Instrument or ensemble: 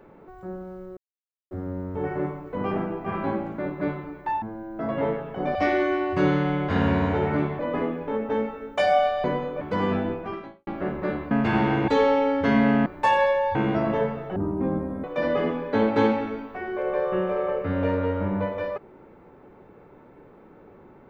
solo piano